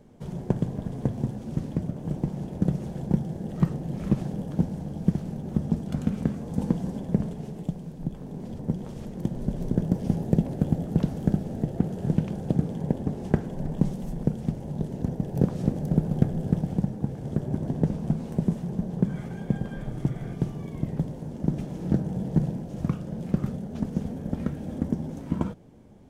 sonido de una maleta de ruedas en movimiento. sound of a suitcase with wheels in movment